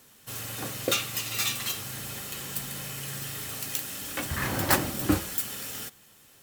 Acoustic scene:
kitchen